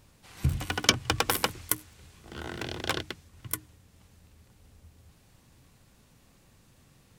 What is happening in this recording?
By request.
Foley sounds of person sitting in a wooden and canvas folding chair. 7 of 8. You may catch some clothing noises if you boost the levels.
AKG condenser microphone M-Audio Delta AP